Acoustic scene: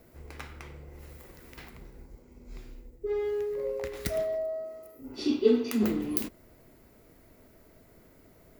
elevator